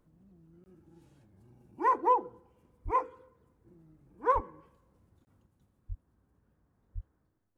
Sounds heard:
bark, dog, domestic animals and pets, animal